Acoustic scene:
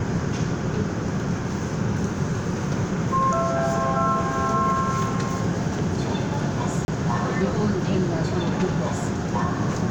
subway